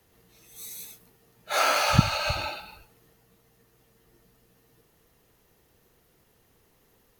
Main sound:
sigh